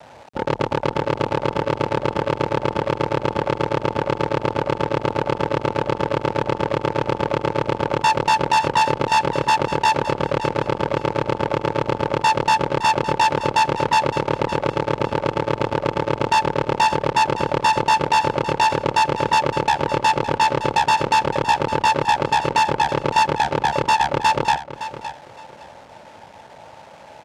Tractor Arpeggiator Synth
Here's just a quick interesting patch I made starting with ES-M by Logic and using Slate Digital Plugins to shape the sound.
arpeggiator, engine, es-m, synth, synthesizer, tractor